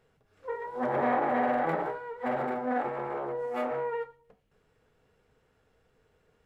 wooden.chair.01
that awful sound made when you dragg a wooden chair. RodeNT4>Felmicbooster>iRiver-H120(Rockbox)/el sonido horrible de una silla de madera cuando se arrastra por el suelo
wood, dragging, household, chair